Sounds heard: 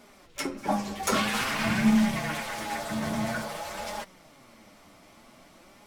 toilet flush, water, domestic sounds and home sounds